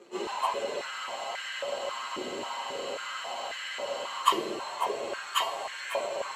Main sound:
valve